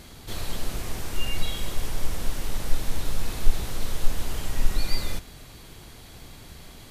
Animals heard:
Eastern Wood pewee, Ovenbird, Pine Warbler, Wood Thrush